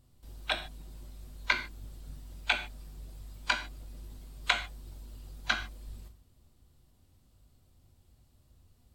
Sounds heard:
clock, mechanisms